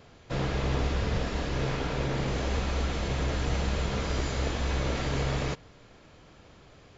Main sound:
fan